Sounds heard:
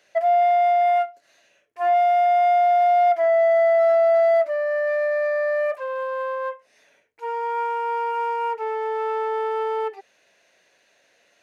wind instrument and woodwind instrument, musical instrument, music